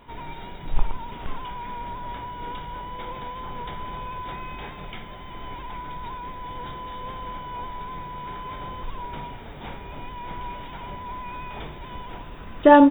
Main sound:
mosquito